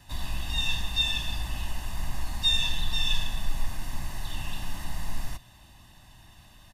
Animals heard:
Blue Jay, Ovenbird, Red-eyed Vireo